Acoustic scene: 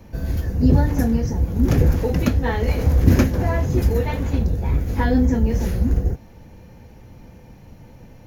bus